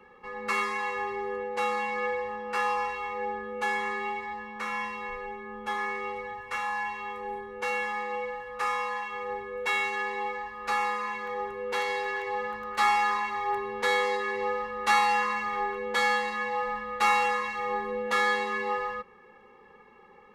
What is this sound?
Churches of Ohrid 1
Churchbells in Ohrid Macedonia
field-recording, ohrid